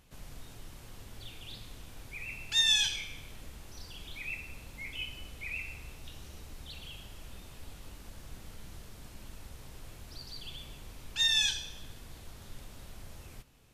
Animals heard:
American Robin, Blue Jay, Red-eyed Vireo